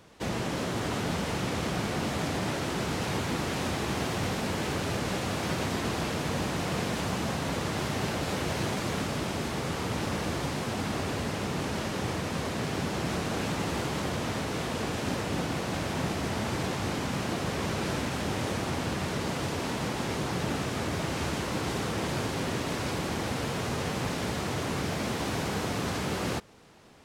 Recorded in Iceland.
Recorder: TASCAM
Microphone: Senheiser